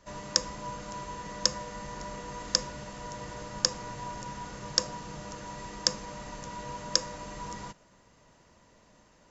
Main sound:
valve